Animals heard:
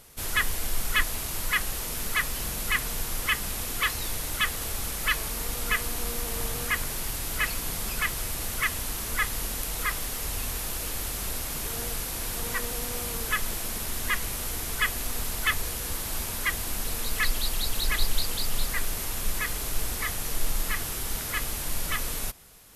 Erckel's Francolin, Hawaii Amakihi